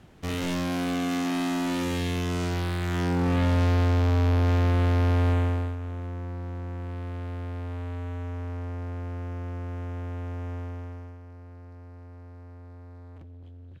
A random sound from the guitar.